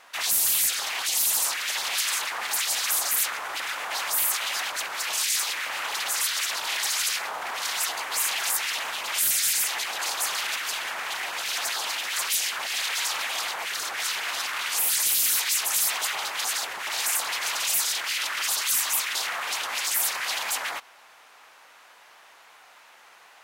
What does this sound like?
This sample is part of the “Wind” sample pack. Created using Reaktor from Native Instruments. Almost only higher frequencies. Very short and quick wind bursts. Could be a swarm of robotic insects.
ambient, drone, reaktor, soundscape, wind